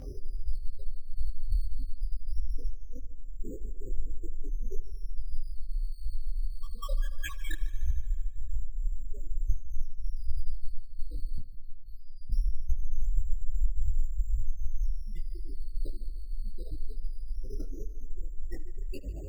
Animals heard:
Hawaii Amakihi